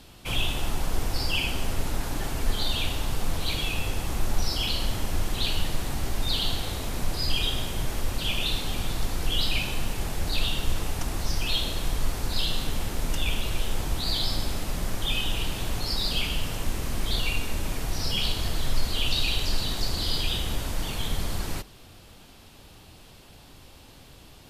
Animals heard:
Black-throated Blue Warbler, Ovenbird, Red-eyed Vireo